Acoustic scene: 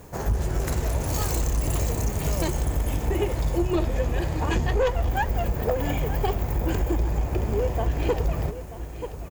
park